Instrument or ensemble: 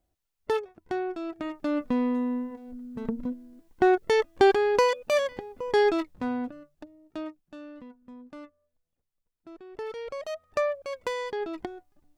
acoustic guitar